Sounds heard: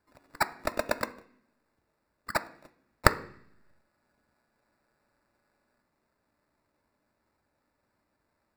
mechanisms